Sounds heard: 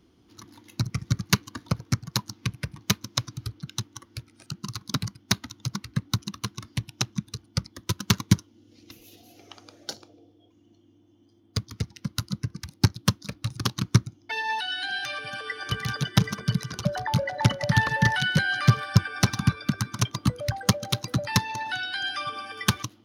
keyboard typing, light switch, phone ringing